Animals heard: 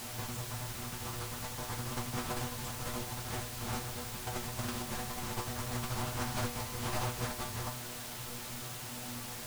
Black-capped Chickadee